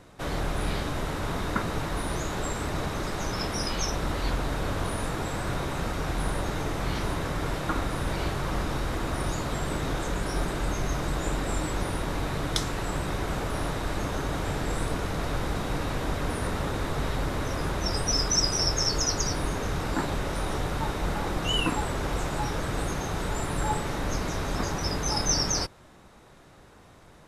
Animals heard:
Golden-faced Tyrannulet, Slate-throated Redstart